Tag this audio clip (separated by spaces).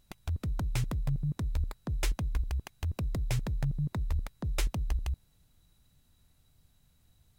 94bpm beat cheap distortion drum drum-loop drums engineering loop machine Monday mxr operator percussion-loop PO-12 pocket rhythm teenage